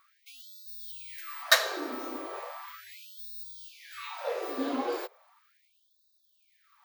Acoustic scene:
cafe